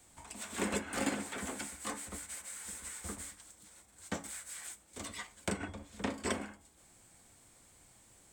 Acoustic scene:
kitchen